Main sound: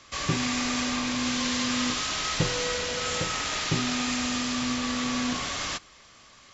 slide rail